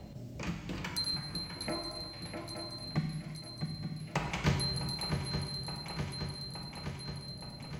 door open close with bell
Similar to a store door that rings a bell when it is opened or closed
with-bell, door-open